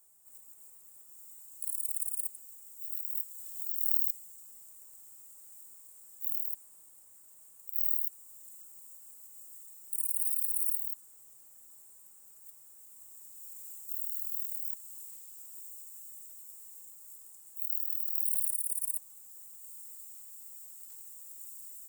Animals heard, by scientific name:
Saga hellenica